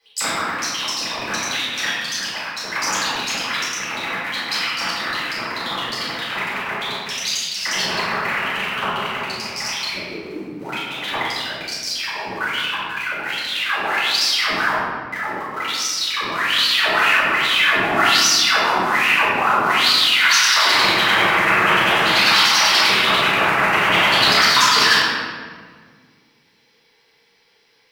This is a sound made through SynthEdit: A noisewave is constantly compared to a threshold, if it's over then it passes through, altered during the entire sample. This generates short clicks of noises. The click is then processed through a lowpass filter with controllable cutoff and resonance. The cutoff is further tampered by 3 vibratos that has from very low frequencies to so high frequencies that it is actually ringmodulating the sound (0.30). The sound is ending with some ringmodulated clattering noises. Let me first say this before you ask. I've got no plans for releasing this sound generator as a VST plugin. I made this when I was pretty boozed.
clatter, dry, effect, filter, noise, random, ring-modulation, shatter, synth, vibrato